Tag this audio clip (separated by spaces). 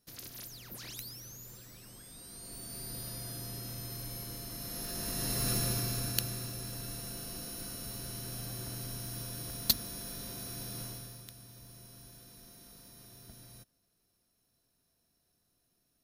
alien beam beep computer digital ground high-pitch interference laser problems sci-fi signal space spaceship stereo turning-on ufo